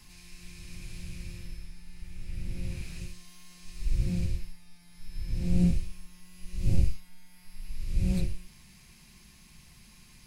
mini whisk fx
some foley of an electric hand held whisk-lots of close blade whirring and movement
electric, rotor, whirr, whisk, fan, handheld, blades